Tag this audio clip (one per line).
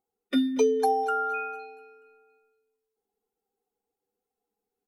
horror
detective
horror-fx
Suspicion
reasoning
horror-effects